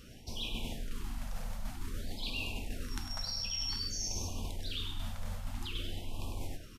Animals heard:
Black-throated Green Warbler, Red-eyed Vireo